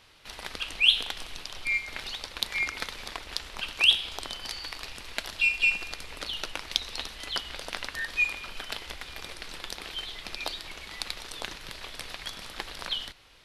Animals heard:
Iiwi